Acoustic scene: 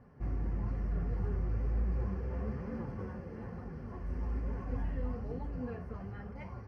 cafe